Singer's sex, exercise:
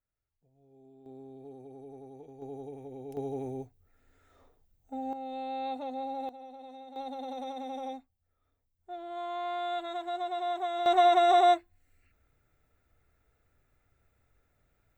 male, long tones